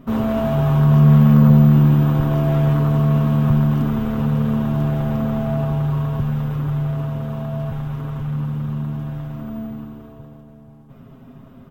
Scifi Synth Drone 305
From series of scifi effects and drones recorded live with Arturia Microbrute, Casio SK-1, Roland SP-404 and Boss SP-202. This set is inspired by my scifi story in progress, "The Movers"
arturia, casio, drone, dronesound, microbrute, noise, roland, sk-1, sp-202, sp-404, synthesizer